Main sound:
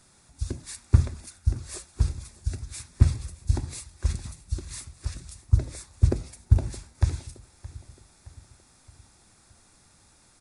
footsteps